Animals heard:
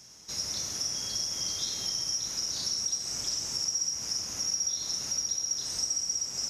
Amazonian Grosbeak, Hauxwell's Thrush